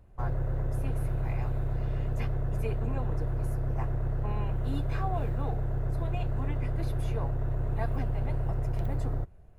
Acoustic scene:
car